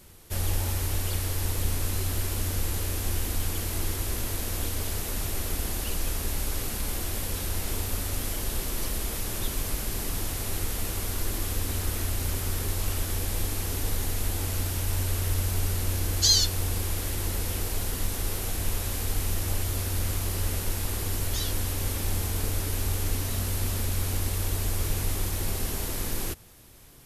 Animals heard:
Hawaii Amakihi, House Finch